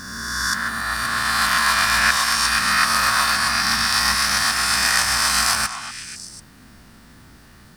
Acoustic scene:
restroom